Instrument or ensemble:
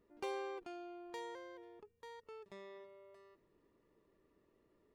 acoustic guitar